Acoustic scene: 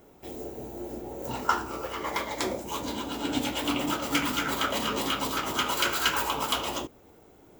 restroom